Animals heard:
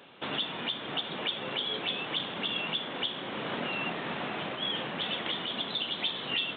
Gray Apalis, Kikuyu White-eye